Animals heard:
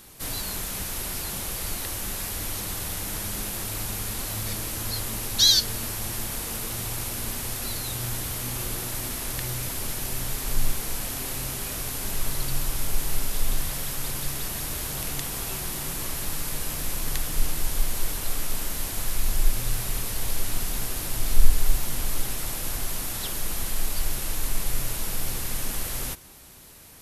Hawaii Amakihi